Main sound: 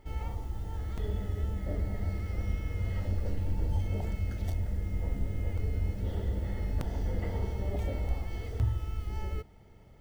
mosquito